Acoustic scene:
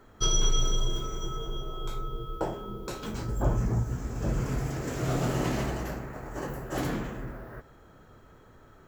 elevator